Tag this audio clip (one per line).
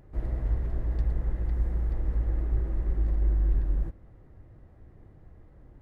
car
interior
rolled
up
windows